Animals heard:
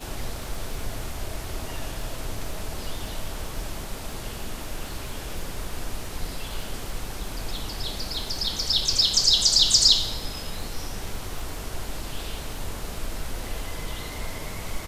Ovenbird, Pileated Woodpecker, Red-eyed Vireo